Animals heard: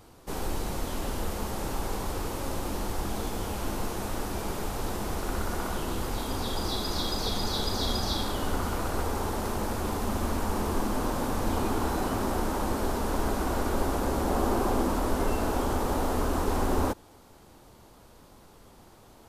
Hermit Thrush, Ovenbird